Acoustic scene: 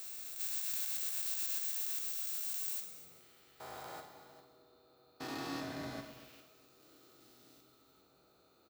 kitchen